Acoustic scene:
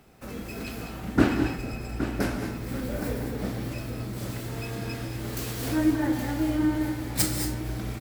crowded indoor